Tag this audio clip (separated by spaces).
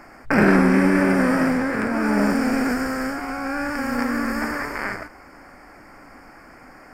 Creature Growl Horror Monster Scary Zombie